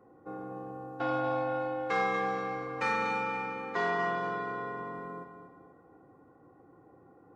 Westminster Chimes Full
Here you go. Use this with the "12 Noon Hour Bell Strike" file also in this pack, to re-create Big Ben in London England. Hope you enjoy.